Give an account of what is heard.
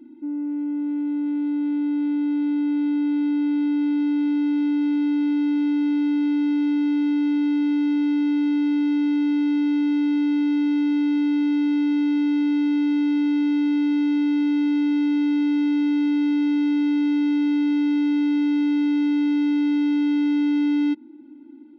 Dist Feedback D-4th str
Feedback from the open D (4th) string.